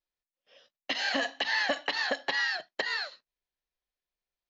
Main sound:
cough